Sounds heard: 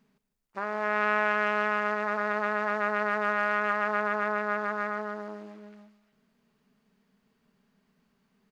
trumpet, brass instrument, musical instrument, music